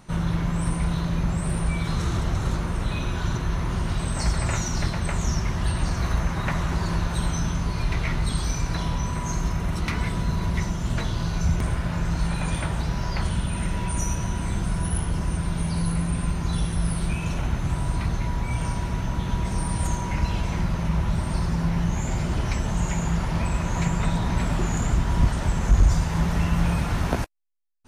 metal gate with birds behind it
Kind of a weird sound! Birds behind a large metal garage door in Brooklyn. Recorded with an iPhone. Also wind and street noise. Good luck using this one!
field-recording, gate, street